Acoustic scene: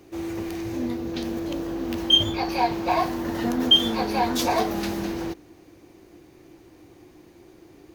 bus